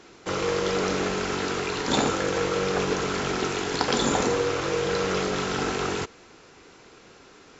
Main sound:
pump